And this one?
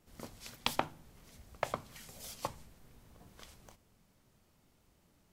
Shuffling on ceramic tiles: summer shoes. Recorded with a ZOOM H2 in a bathroom of a house, normalized with Audacity.